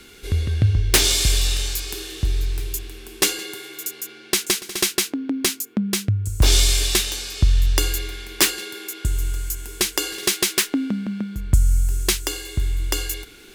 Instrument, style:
drum kit, rock